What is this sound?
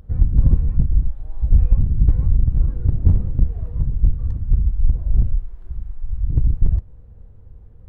Various ocean sounds recorded in and around Seaside, WA